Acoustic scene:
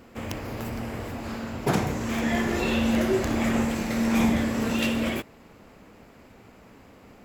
subway station